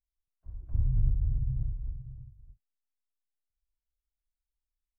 thunder edit
Thunderous rumbling for a storm in a game environment
nature, game, storm, environment, rumbling, thunder